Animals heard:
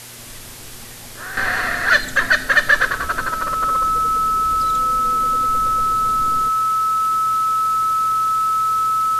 Chinese Hwamei, Erckel's Francolin